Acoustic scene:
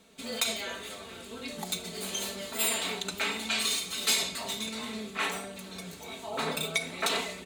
restaurant